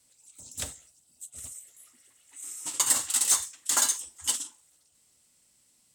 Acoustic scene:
kitchen